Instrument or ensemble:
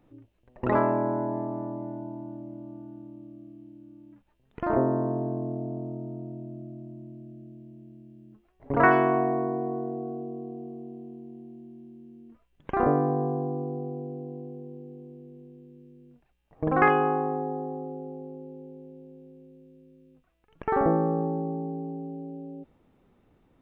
electric guitar